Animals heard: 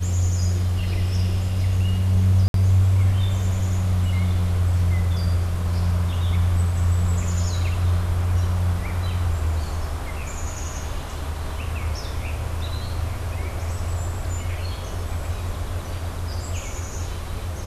Black-capped Chickadee, Gray Catbird